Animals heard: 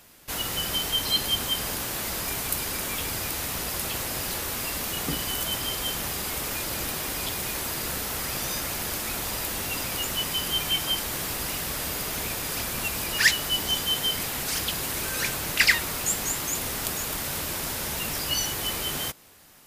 Red-cheeked Cordonbleu, Sulphur-breasted Bushshrike, White-browed Sparrow-Weaver